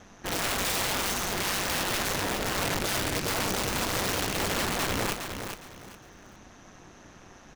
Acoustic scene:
restaurant